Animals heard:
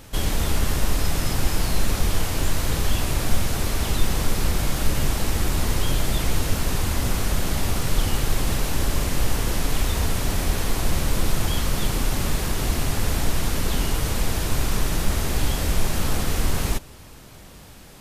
Black-throated Green Warbler, Red-eyed Vireo